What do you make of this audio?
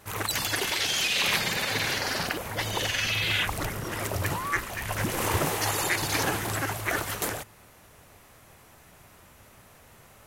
Seagulls, Ducks and Carp Fish Feeding Frenzy - Lake Mead, Nevada USA
This is the sound of seagulls, ducks and other water birds competing with gigantic carp fish, and each other, for food on Lake Mead. It starts mellow and and grows into a full-blown frenzy with lots of calling, quacking, chirping, splashing, thrashing and slurping (from the fish).
The Hoover Dam isn't far from this lake, so tourist helicopters occasionally pass by. I hope you all like it.
thrash, field-recording